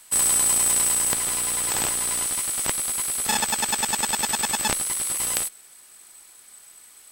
Phone pick up device stuck to various parts of digital camera during various functions, mostly zooming in and out, flash shots, memory card access.